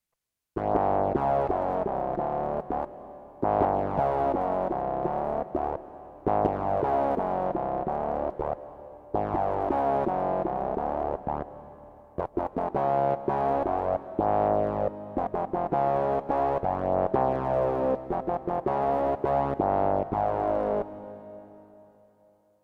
Cool Bass
Some bass phrases made in daHornet using the preset Low and Lower. The rhythm may be a bit choppy in some parts because of freestyling.
bass, buzz, club, deep, dub, electro, scratchy